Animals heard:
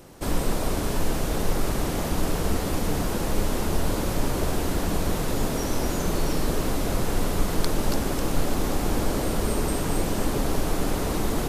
Blackpoll Warbler, Brown Creeper